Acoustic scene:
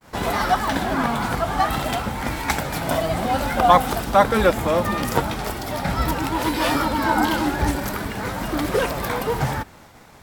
park